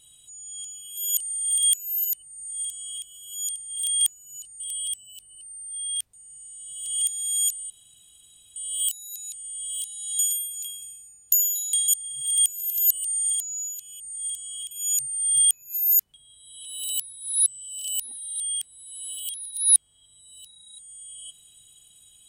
Metal Windchime (Plain) - A MakeNoise Morphagene Reel
A plain recording of a high-pitched, metal windchime. The reel is divided into two, long halves: one with the sound playing forwards and one with it playing in reverse. This means I can easily switch from forward to reverse without tuning issues, simply by applying CV to the Morphagene's 'Slide' control.
chime, spell, morphagene, wind-chime, mgreel, chiming, reel, windchime, sparkly, ring, jingle, ringing, sparkle, makenoise, tinkle, ting, bell, tinkling, clang, ping, metallic, chimes, ding